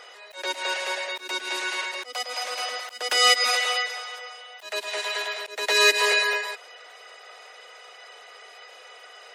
140 BPM Stutter Chords
Trance, EDM, Chords, Electric, Sample, Dance